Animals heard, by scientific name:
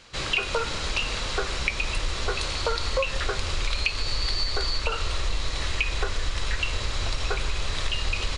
Boana faber, Elachistocleis bicolor, Sphaenorhynchus surdus